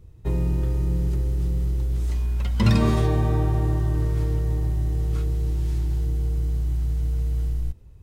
scales downward on my old guitar